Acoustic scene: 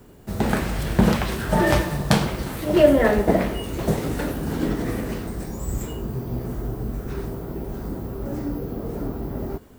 elevator